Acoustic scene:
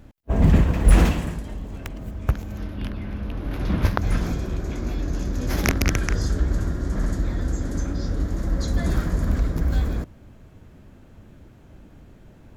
bus